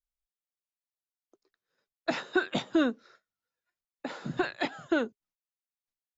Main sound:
cough